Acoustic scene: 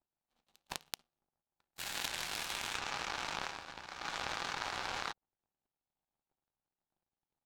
restroom